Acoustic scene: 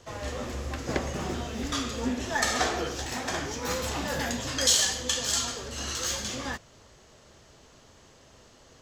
crowded indoor